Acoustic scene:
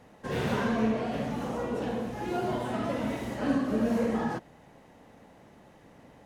crowded indoor